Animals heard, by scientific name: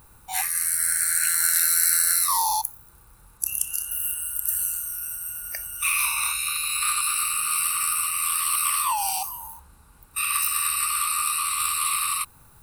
Magicicada septendecim